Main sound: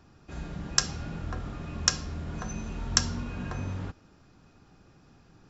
valve